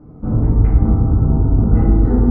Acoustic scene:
car